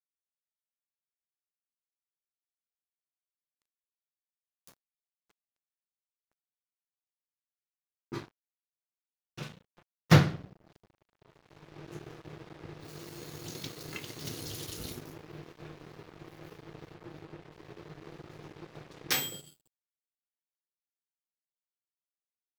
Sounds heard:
footsteps, microwave, running water